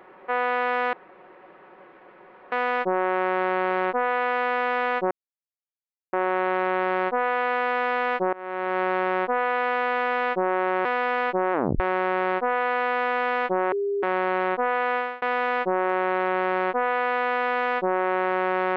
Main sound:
siren